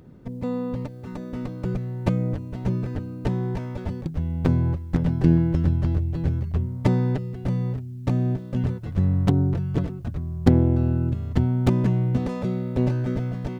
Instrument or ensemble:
acoustic guitar